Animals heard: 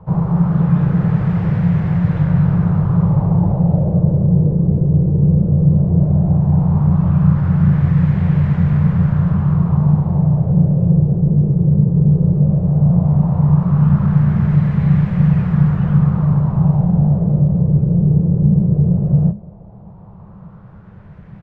Black-throated Green Warbler, Red-eyed Vireo